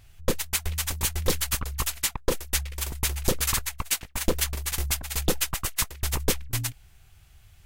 A four bar four on the floor electronic drumloop at 120 BPM created with the Aerobic ensemble within Reaktor 5 from Native Instruments. Experimental and broken electro loop. Normalised and mastered using several plugins within Cubase SX.